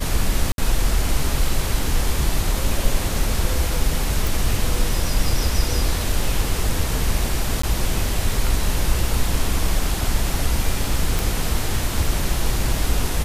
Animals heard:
Yellow-rumped Warbler